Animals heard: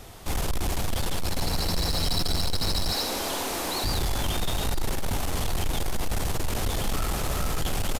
Blackburnian Warbler, Eastern Wood pewee, Pine Warbler, Red-eyed Vireo